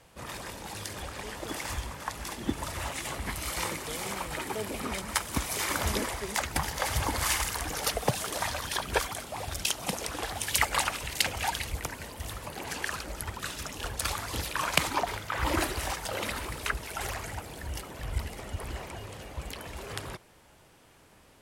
Walking on the shore, splashing
Feet splash in the water as they walk on the shore.